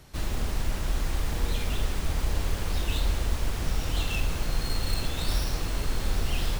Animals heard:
Black-throated Green Warbler, Red-eyed Vireo